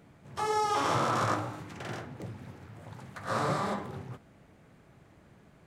Ferry pontoon pier squeaking in light waves, rubber on metal
Hamburg City Harbour #1
A metal bridge over two pontoon piers is squeaking in the light waves of the Elbe river at the Hamburg city ferry terminal "Fischmarkt", sound of the waves hitting the pier are audible as well.
blends well with the other 2 recordings of the "Hamburg City Harbour" pack.
docks, field-recording, hamburg, harbor, harbour, pontoon, rubber, rubber-on-metal, squeaking, water